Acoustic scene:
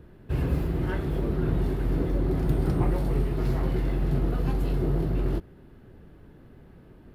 subway